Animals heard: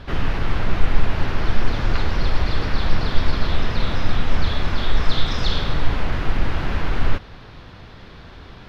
Northern Parula, Ovenbird